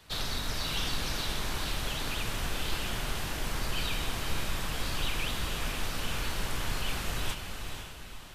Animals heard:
Ovenbird, Red-eyed Vireo